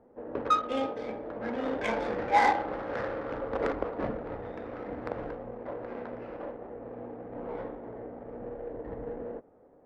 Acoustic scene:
elevator